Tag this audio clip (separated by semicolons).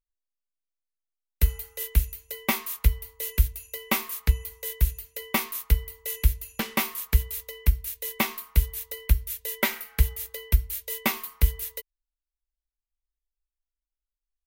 drum-loop; drums; groovy; percs; percussion-loop; percussive; quantized; sticks